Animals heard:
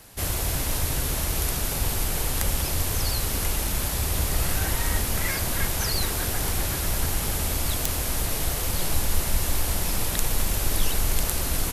Erckel's Francolin, Eurasian Skylark, Warbling White-eye